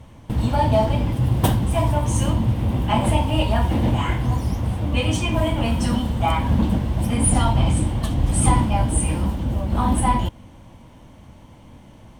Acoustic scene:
subway